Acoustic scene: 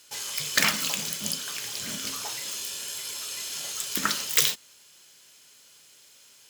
restroom